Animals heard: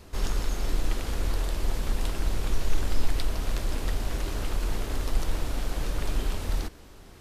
American Redstart, Black-and-white Warbler